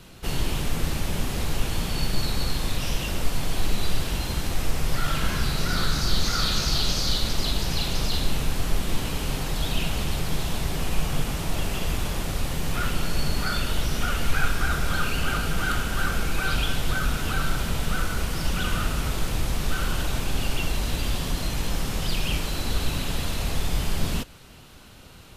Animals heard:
American Crow, Black-throated Green Warbler, Ovenbird, Red-eyed Vireo, Winter Wren